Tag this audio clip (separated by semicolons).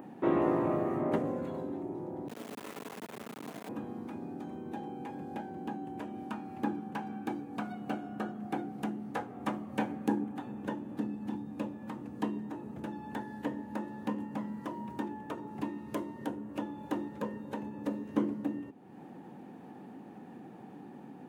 acoustic; effect; fx; horror; industrial; piano; sound; sound-effect; soundboard